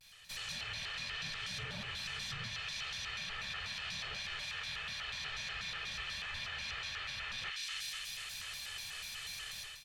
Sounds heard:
thunder, thunderstorm